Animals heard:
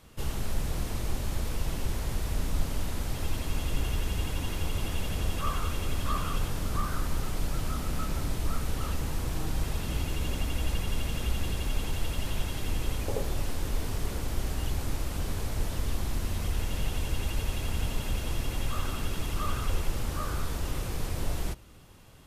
American Crow, Red-breasted Nuthatch